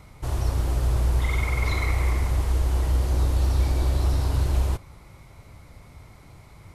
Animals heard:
American Robin